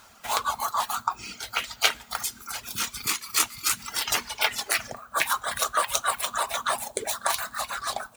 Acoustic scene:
restroom